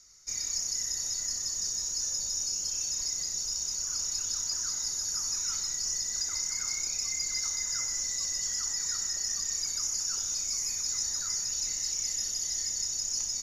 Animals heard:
Black-faced Antthrush, Dusky-capped Greenlet, Goeldi's Antbird, Gray-fronted Dove, Hauxwell's Thrush, Rufous-fronted Antthrush, Thrush-like Wren